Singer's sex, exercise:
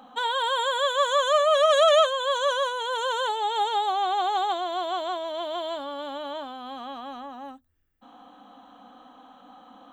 female, scales